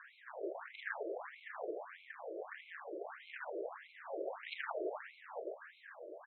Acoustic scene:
car